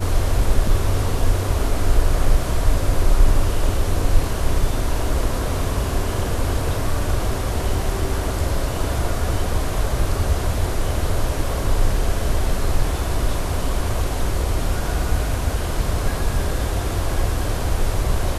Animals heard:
Canada Goose